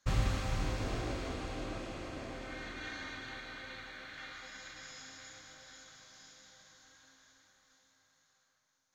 Hit/stab soundeffect for theatre and film. Made using Cubase Pro.
fx, punch, stab